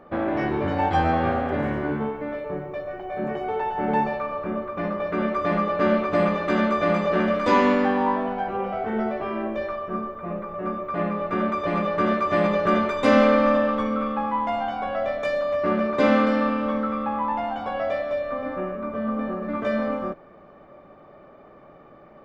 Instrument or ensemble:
solo piano